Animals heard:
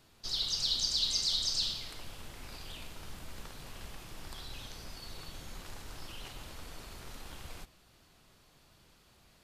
Black-throated Green Warbler, Ovenbird, Red-eyed Vireo